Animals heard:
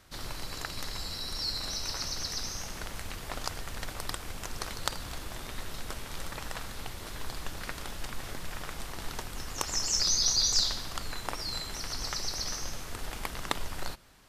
Black-throated Blue Warbler, Blackburnian Warbler, Chestnut-sided Warbler, Eastern Wood pewee, Pine Warbler